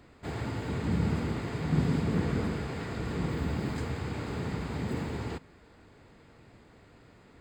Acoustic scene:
subway